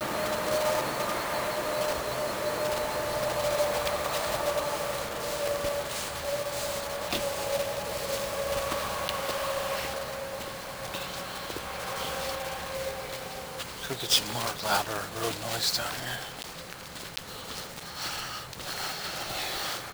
walkingcritter roadnoise
ambient, field-recording, road, walking